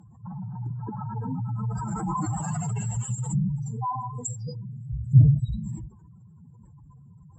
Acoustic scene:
elevator